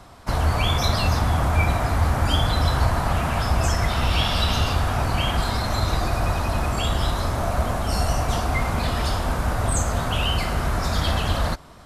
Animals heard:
Gray Catbird, Red-winged Blackbird